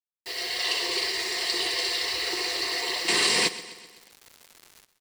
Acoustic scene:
restroom